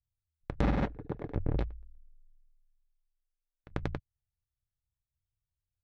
Generative UISciFiSource Practice20220417
Retro sci-fi one shots made in VCV rack.
UI, abstract, digital, effect, electric, electronic, future, fx, glitch, sci-fi, scifi, sfx, sound-design, sounddesign, soundeffect, synth